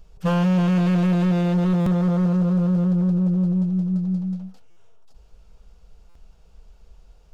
TS semitone trill f2
jazz, sampled-instruments, sax, saxophone, tenor-sax